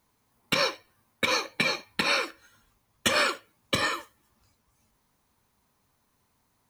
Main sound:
cough